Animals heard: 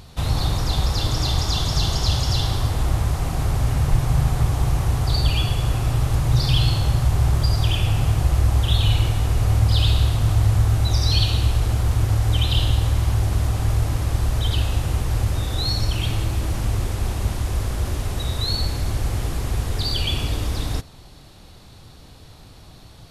Eastern Wood-Pewee, Ovenbird, Red-eyed Vireo